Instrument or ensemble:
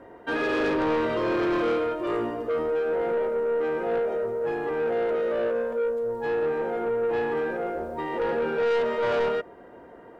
wind octet